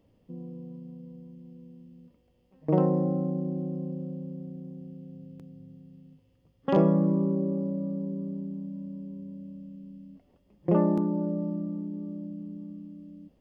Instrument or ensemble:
electric guitar